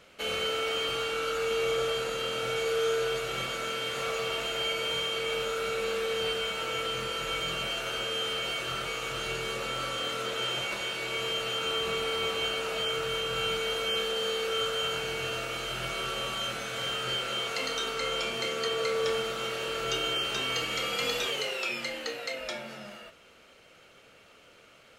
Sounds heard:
phone ringing, vacuum cleaner